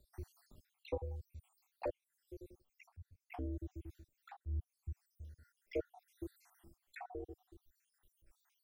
GHANAIAN DRUM 8 HITS
This is a multisample of eight different strikes on a genuine Ghanaian drum. The instrument is similar to a djembe but narrower and made from heavier wood. The drum was a recorded with a Rode NT1 on the top and a Shure SM58 on the bottom. These sources were then phase-matched in Cool Edit Pro.